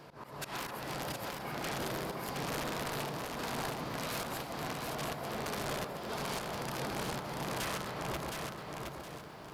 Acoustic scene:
restaurant